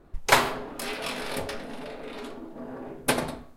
Instant Drain
A pinball is launched into the playfield and drains.
ball, shoot, Pinball